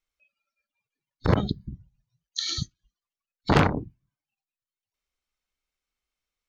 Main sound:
sneeze